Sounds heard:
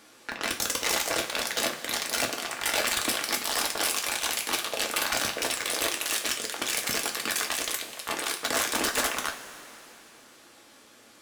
crumpling and crinkling